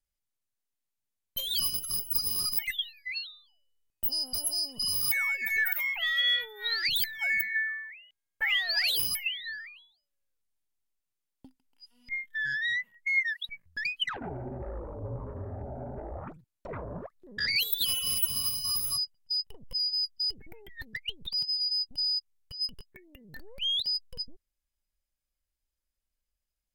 Glitched Oscillations 6
Various high pitched oscillation sounds and glitches for sampling.
Made with Clavia Nord Modular.
[original filename] 2010 - Bodies.
electronic, electricity, digital, robot